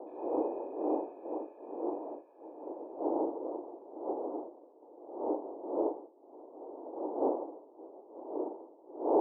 Dark Texture 4
Sound for Intro to your movie or game horror story.
Enjoy! It's all free!
Thanks for use!
background, dark-ambient, booom, scary, pad, zombies, dark, hollywoodfx, intro, fx, movie, cinema, trailer, deep, horror, creepy, dark-texture, film